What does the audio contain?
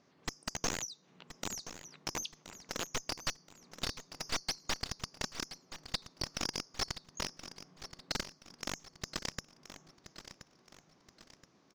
Bird Chirps
Many types of bird chirping, created by a wooden toy bird call recorded in studio.